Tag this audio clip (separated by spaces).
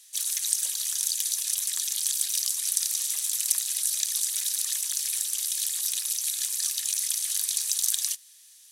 field-recording nature pond raw water